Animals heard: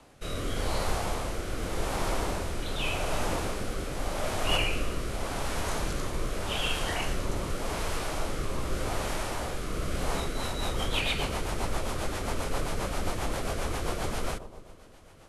Black-throated Green Warbler, Blue-headed Vireo